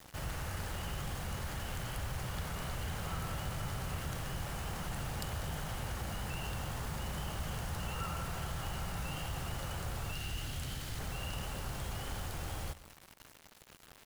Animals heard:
Canada Goose